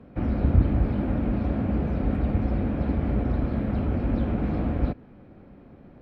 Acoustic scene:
residential area